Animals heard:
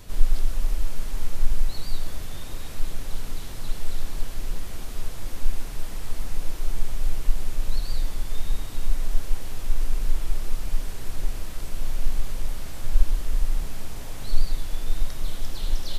Eastern Wood pewee, Ovenbird